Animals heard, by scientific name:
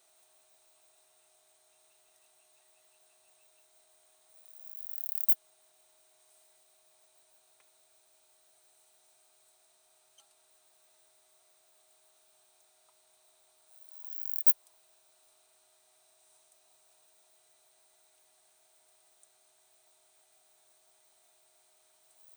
Poecilimon nobilis